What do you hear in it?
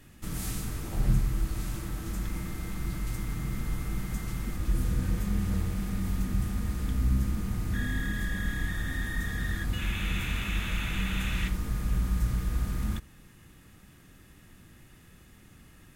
Faksi, vastaanotto / Fax, receiving a text message (Canon)
Faksilla vastaanotetaan viesti, tekstiviesti. (Canon).
Paikka/Place: Suomi / Finland / Nummela
Aika/Date: 21.10.1991
Field-recording, Communications, Facsimile, Telecommunications, Tehosteet, Finnish-Broadcasting-Company, Yleisradio, Suomi, Faksi, Tietoliikenne, Soundfx, Yle, Finland, Fax